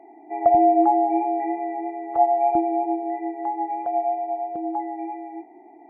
Bells Mystery Eerie
Mysterious bells sound eerie and all.
mystery, eerie, bell, horror, gothic, chime, haunted, bells, ring